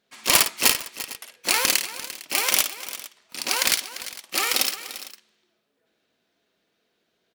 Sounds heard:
tools